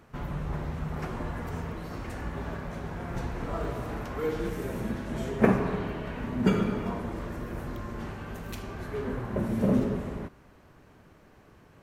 ambient hotel lobby
ambient, hotel